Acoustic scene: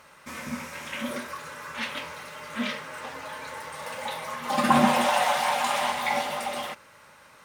restroom